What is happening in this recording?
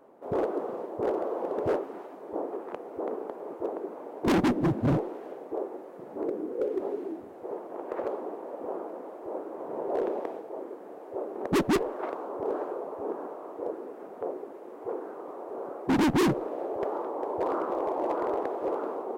I had a request to upload the entire recording that also includes my wife's heartbeat mixed with my child's. Here it is!